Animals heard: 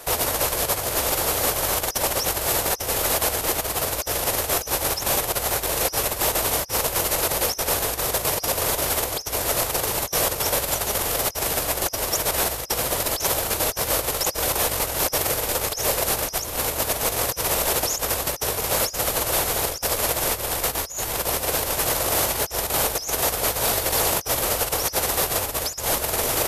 White-crowned Sparrow